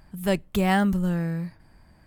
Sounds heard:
female speech and woman speaking, speech, human voice